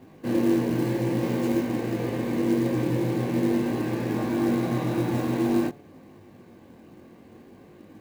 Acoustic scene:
kitchen